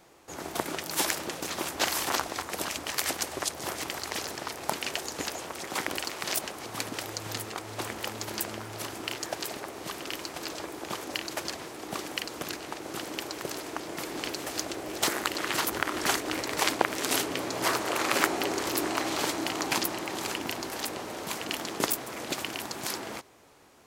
Walking1 gravel
A recording of a walk on a gravel path at the old soccer field in Golden Gate Park Ca. USA.
Thanks to all who enjoy and or use this recording. jcg
ambient, crunch, feet, field-recording, foley, foot, foot-steps, footstep, footsteps, gravel, sound-effects, step, steps, walk, walking